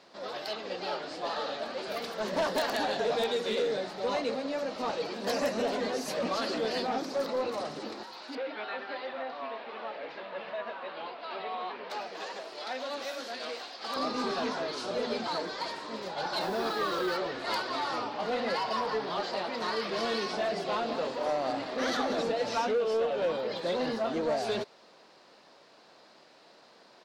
The background noise, familiar to anyone who has ever been to school